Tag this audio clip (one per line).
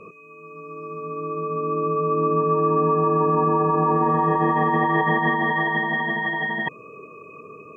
audiopaint
bell
sinewaves